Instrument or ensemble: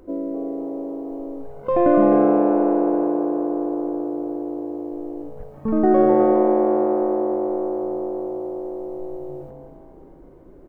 electric guitar